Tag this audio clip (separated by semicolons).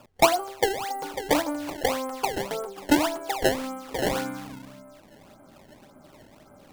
Banjo-music; Banjo; music